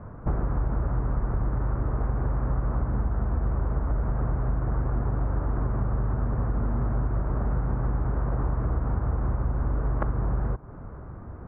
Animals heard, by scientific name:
Poecilimon zwicki